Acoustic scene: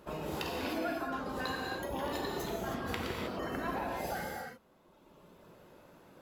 crowded indoor